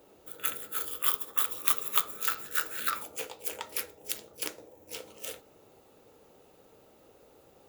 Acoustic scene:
restroom